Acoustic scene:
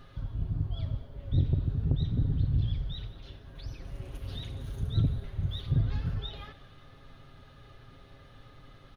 residential area